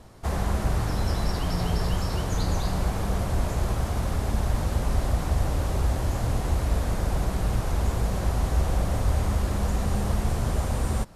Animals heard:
American Goldfinch